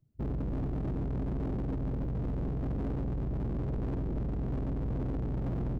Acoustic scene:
car